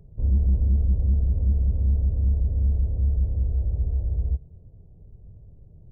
Low freq rumble
Low-frequency slightly pulsating noise, made with Waldorf Pulse routed through a Sherman Filterbank.
noise, electronic, synth, low-frequency, analog